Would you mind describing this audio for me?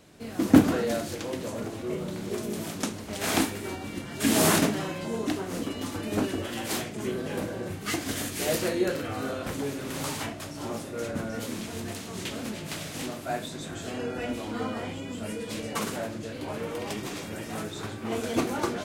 Recording of the interior of a beer shop in Paris, people talking, glass noise, jazzy background music.
Recorded using a Sound Devices 633 and two Rode NT5 in ORTF setting.
ambiance, beer, beer-shop, french, glass, paris, people, shop, talk, talking